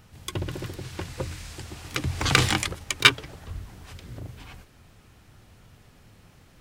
chair sitting 8
By request.
Foley sounds of person sitting in a wooden and canvas folding chair. 8 of 8. You may catch some clothing noises if you boost the levels.
AKG condenser microphone M-Audio Delta AP
chair, creek, foley, sit, soundeffect, wood